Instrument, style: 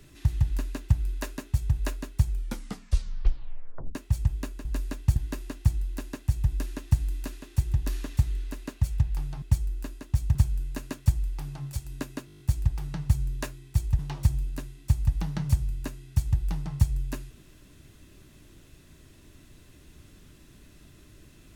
drum kit, afrobeat